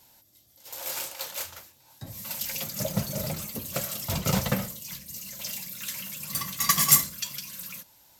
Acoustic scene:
kitchen